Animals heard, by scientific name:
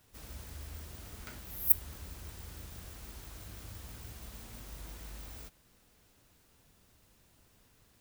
Poecilimon affinis